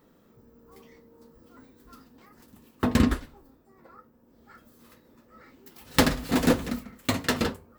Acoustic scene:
kitchen